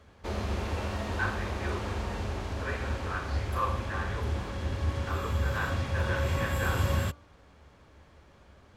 080909 06 railway station train
recorded on railway station, train is stopped than go with railway atmosphere
railway, station, train